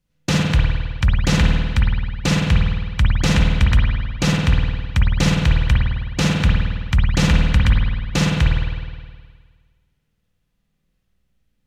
Neon Beat
122 bpm